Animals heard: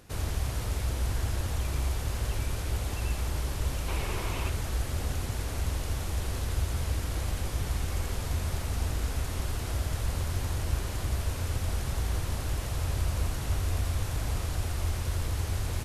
American Robin